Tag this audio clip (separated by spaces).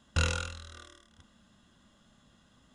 pcb jew-harp effect tech ambient musical trump